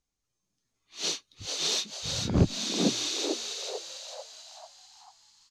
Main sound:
sniff